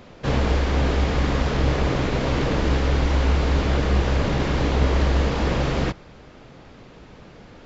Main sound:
fan